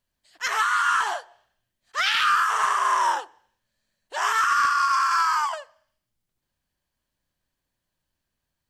psycho screams 2
Woman screams in a state of pain delusion or psychosis
Sony ECM-99 stereo microphone to SonyMD (MZ-N707)